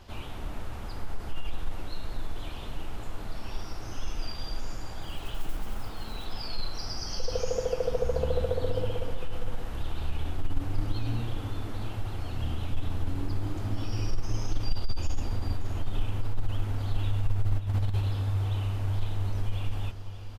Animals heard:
Black-throated Blue Warbler, Black-throated Green Warbler, Eastern Wood pewee, Pileated Woodpecker, Red-eyed Vireo